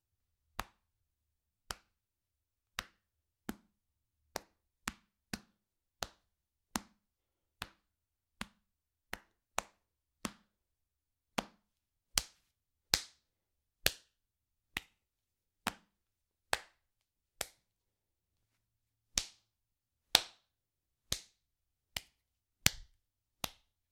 Close Combat Punches Face Stomach
Close combat punches to the face and stomach. Not the thick Hollywood kind, but definitely the real deal. Let's just say that the foley artists may or may not have been harmed in the making of this sound.
combat, fight, fighting, foley, fx, hit, punches, sfx, sound, soundeffects, soundfx, studio